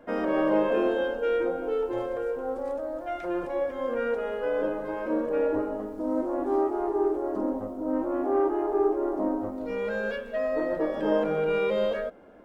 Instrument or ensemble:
wind octet